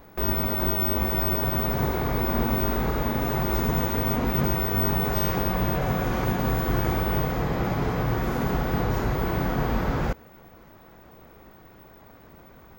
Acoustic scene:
elevator